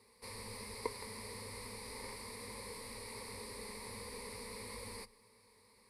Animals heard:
Dark-eyed Junco